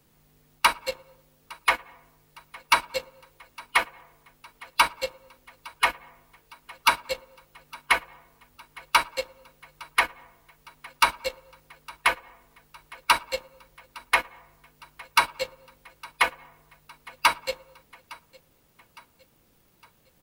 Kaappikello, tikitys, käynti / Grandfather clock ticking, 3-part ticking, slightly fixed old recording
Kello käy, raksuttaa rauhallisesti. Kolmiosainen tikitys. Hieman korjailtu vanha äänitys.
Paikka/Place: Suomi / Finland / Helsinki
Aika/Date: 10.03.1961
Clock, Finland, Finnish-Broadcasting-Company, Grandfather-clock, Kaappikello, Kello, Kellot, Longcase-clock, Soundfx, Suomi, Tehosteet, Tick, Ticking, Tikitys, Yle, Yleisradio